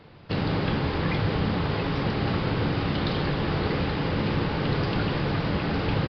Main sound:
pump